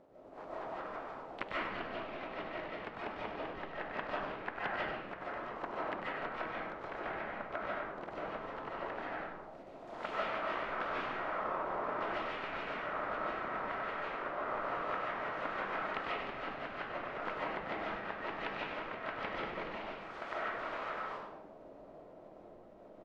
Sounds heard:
keyboard typing, running water